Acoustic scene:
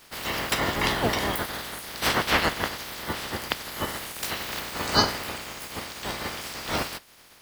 restaurant